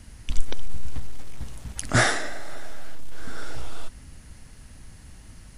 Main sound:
sneeze